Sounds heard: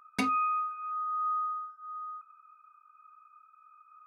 acoustic guitar, guitar, plucked string instrument, musical instrument, music